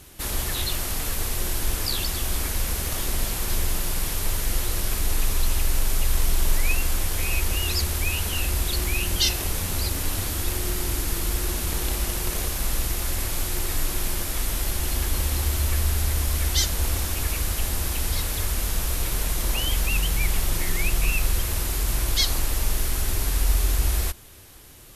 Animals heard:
Eurasian Skylark, Hawaii Amakihi, Red-billed Leiothrix